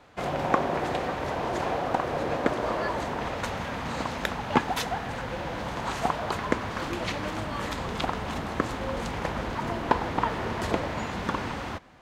hi-fi szczepin 01092013 tennis on lubinska street
01.09.2013: fieldrecording made during Hi-fi Szczepin. performative sound workshop which I conducted for Contemporary Museum in Wroclaw (Poland). Sound of tennis game in Szczepin recreation Center on Lubinska street. Recording made by one of workshop participant.
marantz pdm661mkII + shure vp88